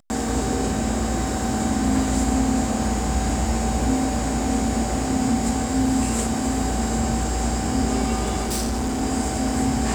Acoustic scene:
cafe